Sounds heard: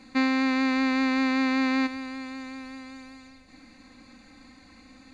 keyboard (musical), musical instrument, music